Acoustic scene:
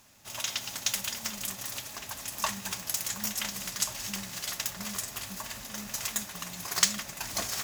kitchen